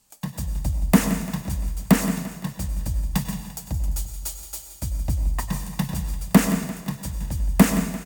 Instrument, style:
drum kit, latin